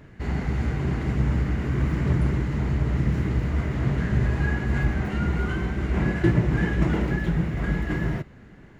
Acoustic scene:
subway